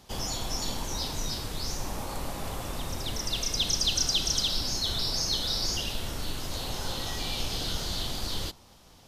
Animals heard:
American Crow, Common Yellowthroat, Eastern Wood pewee, Indigo Bunting, Ovenbird, Red-eyed Vireo, Wood Thrush